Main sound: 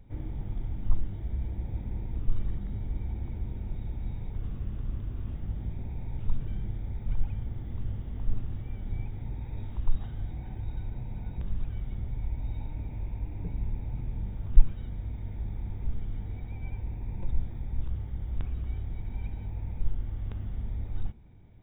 mosquito